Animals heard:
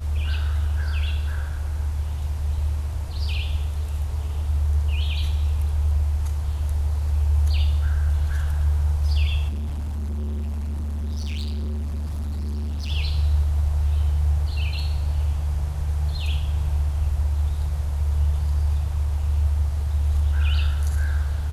American Crow, Red-eyed Vireo